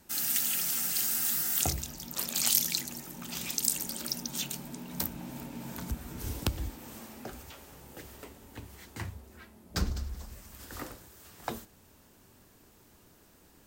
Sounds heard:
door open close, footsteps, running water